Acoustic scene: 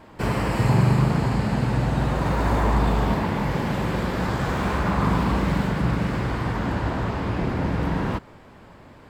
street